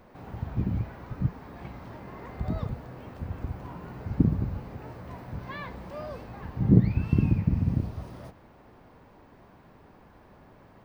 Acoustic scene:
residential area